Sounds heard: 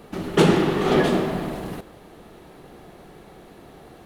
engine, mechanisms